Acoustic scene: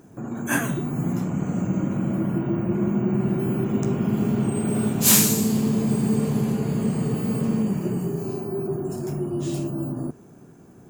bus